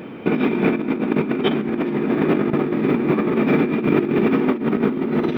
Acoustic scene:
subway